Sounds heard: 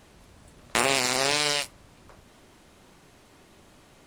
fart